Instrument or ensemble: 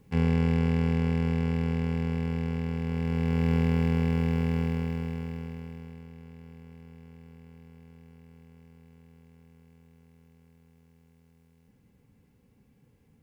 clavisynth